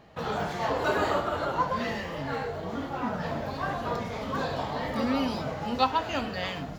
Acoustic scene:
restaurant